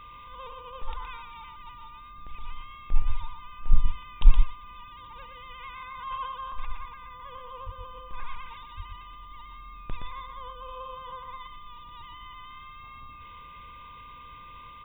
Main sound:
mosquito